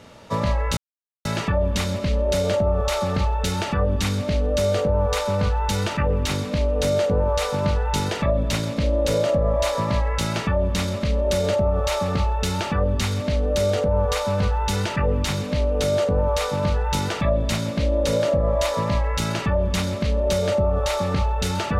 House loops 108 simple mix down tempo
free music made only from my samples
90s, bass, beat, bpm, club, daft, daftpunk, dance, drum, electric, electro, electronic, guitar, house, loop, punk, synth, techno, trance